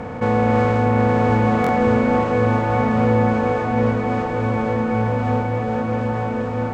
An acoustic guitar chord recorded through a set of guitar plugins for extra FUN!
This one is Asus2!